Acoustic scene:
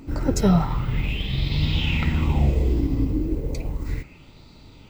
car